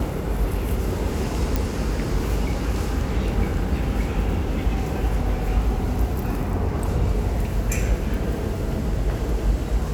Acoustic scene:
subway station